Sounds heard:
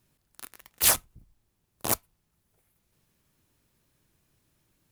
tearing